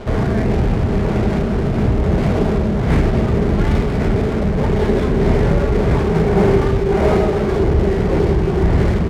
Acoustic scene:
subway